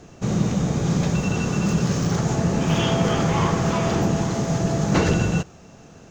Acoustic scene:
subway